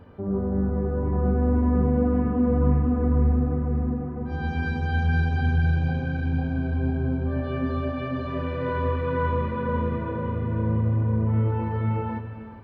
Distant zebra C
ableton, loop, zebra